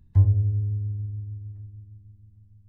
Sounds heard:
bowed string instrument, musical instrument, music